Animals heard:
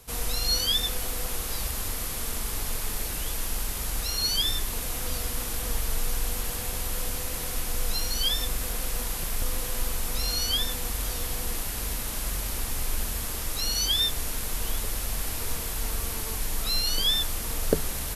Hawaii Amakihi, House Finch